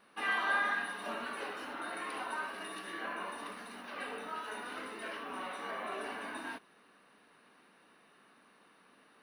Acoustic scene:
cafe